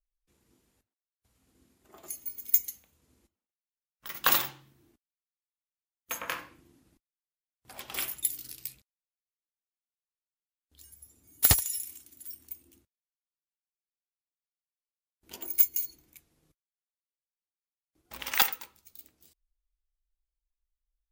Metallic Keys
noise, metallic